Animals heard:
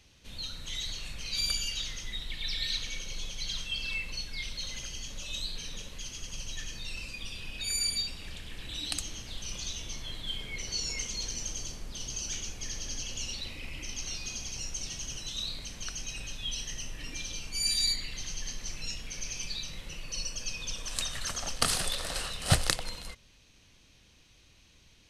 Apapane, Iiwi, Warbling White-eye